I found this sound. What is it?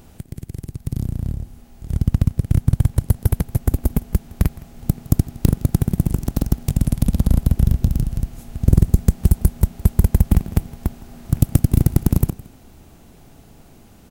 rubbing fingers
My wife rubbing her fingers together